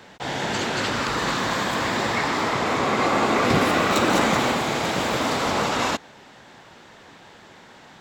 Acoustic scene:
street